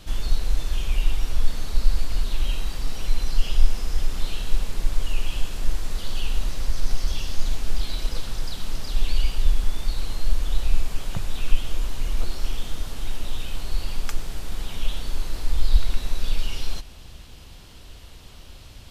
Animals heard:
Black-throated Blue Warbler, Eastern Wood pewee, Ovenbird, Red-eyed Vireo, Winter Wren